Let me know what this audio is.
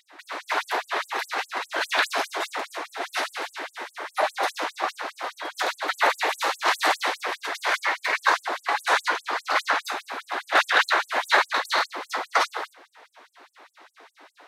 Field recording of a demolition plant in a Paris suburb. Demolition waste is beeing sorted and filled in a container. Record with a zoom h2n in X/Y stereo mode. There's a train passing by at the end; since it seemed to fit naturally in the soundscape, I chose not to remove it...